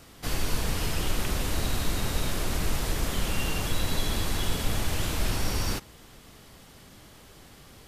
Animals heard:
Black-throated Green Warbler, Hermit Thrush, Winter Wren